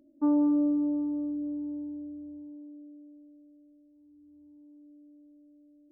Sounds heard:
bass guitar, guitar, plucked string instrument, musical instrument, music